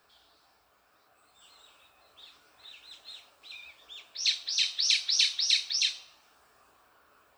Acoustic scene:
park